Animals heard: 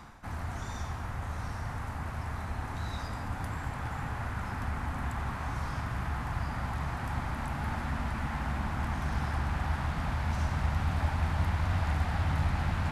Gray Catbird